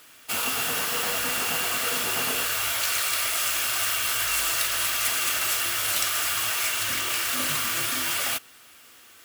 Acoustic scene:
restroom